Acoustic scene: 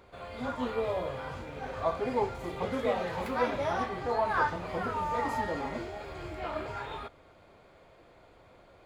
crowded indoor